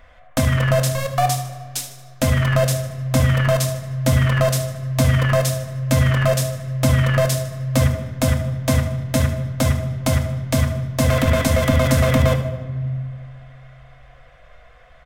Rumma Beat music
hiphop, download, sfx, loop, music, edm, sound, theme, beat